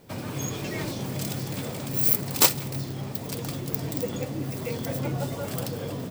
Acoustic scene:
crowded indoor